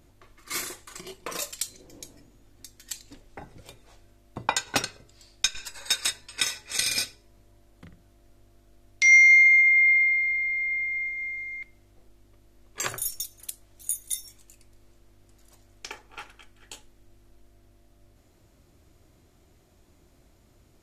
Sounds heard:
cutlery dishes, wardrobe drawer open close